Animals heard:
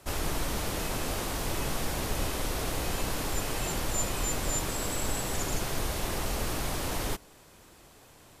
Golden-crowned Kinglet, Red-breasted Nuthatch